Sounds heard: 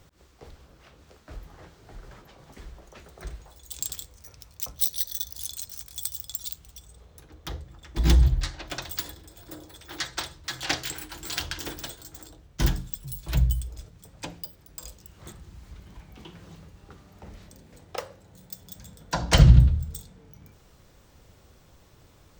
door open close, footsteps, keychain, light switch